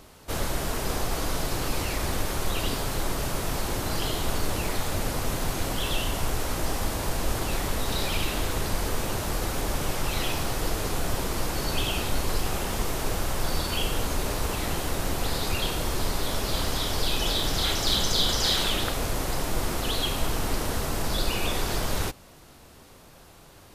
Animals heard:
Ovenbird, Red-eyed Vireo